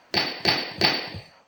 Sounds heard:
hammer, tools